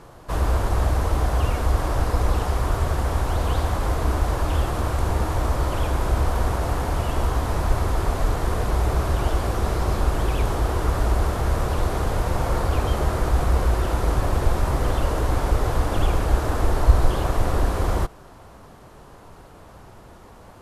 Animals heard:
Red-eyed Vireo